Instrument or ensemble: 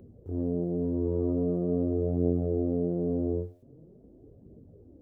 bass tuba